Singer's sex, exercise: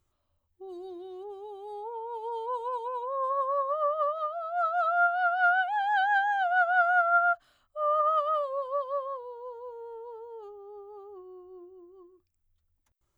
female, scales